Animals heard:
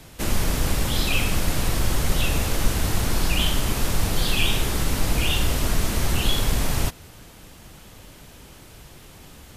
Red-eyed Vireo